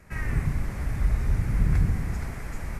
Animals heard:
Long-tailed Manakin